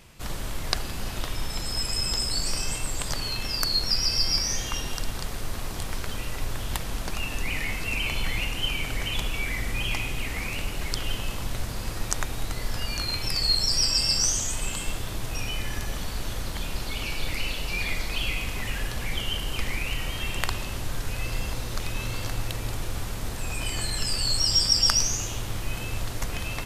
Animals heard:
Black-and-white Warbler, Black-throated Blue Warbler, Black-throated Green Warbler, Eastern Wood pewee, Ovenbird, Red-breasted Nuthatch, Rose-breasted Grosbeak, Wood Thrush